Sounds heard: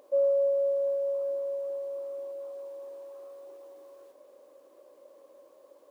chink and clink, glass